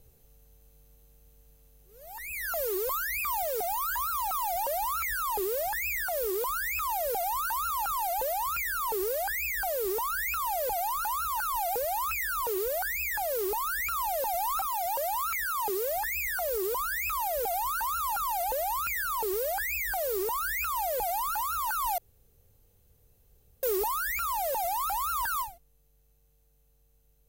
scifihalytys1 - scifi alarm 1
scifi alarm done with clavia nordlead 2 and recorded originally with fostex vf16.
alarm, imaginary, scifi, siren, synthetic